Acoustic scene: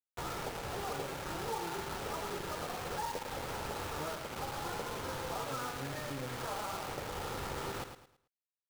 residential area